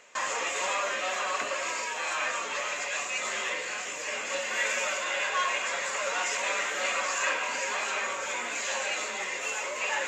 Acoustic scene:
crowded indoor